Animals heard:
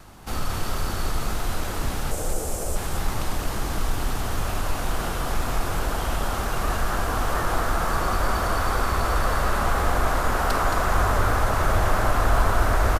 Blackburnian Warbler, Dark-eyed Junco